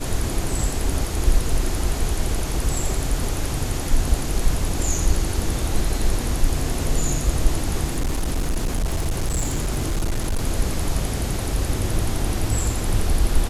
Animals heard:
unidentified bird